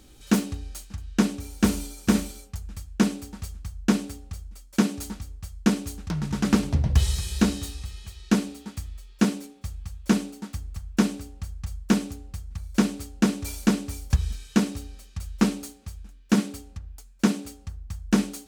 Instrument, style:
drum kit, rock